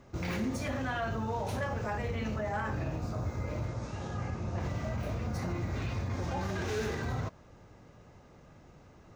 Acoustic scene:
crowded indoor